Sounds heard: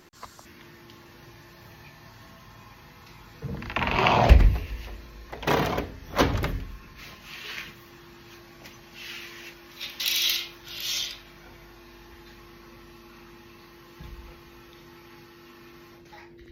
running water, window open close